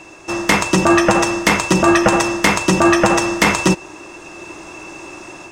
tascam dr05 + softwares 123 bpm
beats, drumloop, drum, breakbeat, beat, loop, experimental, idm, drums